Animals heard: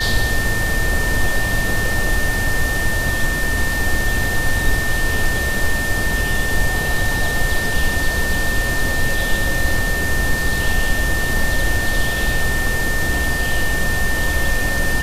Ovenbird, Red-eyed Vireo